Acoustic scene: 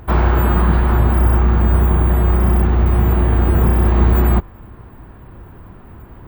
bus